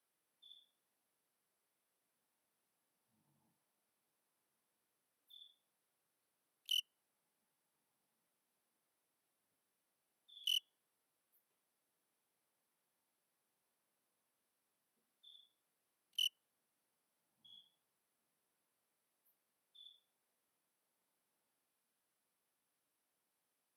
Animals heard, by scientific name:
Eugryllodes pipiens